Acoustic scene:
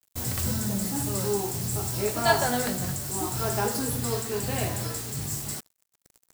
cafe